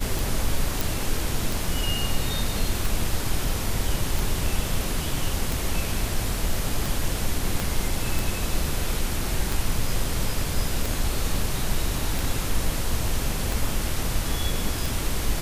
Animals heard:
American Robin, Hermit Thrush